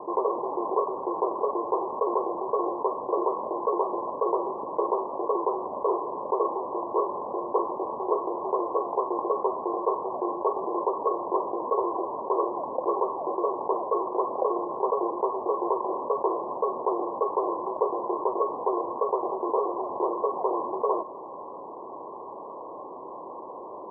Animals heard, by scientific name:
Boana bischoffi, Boana faber, Boana leptolineata, Sphaenorhynchus surdus